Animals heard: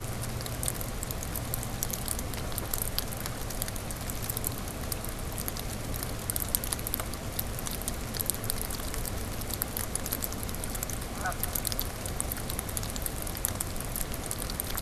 Canada Goose